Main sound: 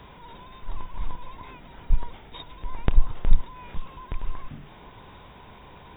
mosquito